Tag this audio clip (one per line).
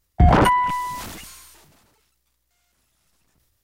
Casio
Table
Hooter
Bent
Circuit